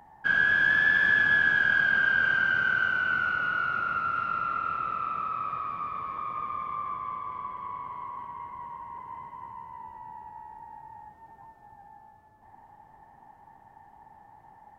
Recorded some really strong wind making freaky howling sound in my doorway
weather storm wind nature old-house deserted
deserted, howl, nature, storm, weather, wind